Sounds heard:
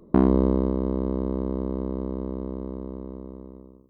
keyboard (musical), musical instrument, music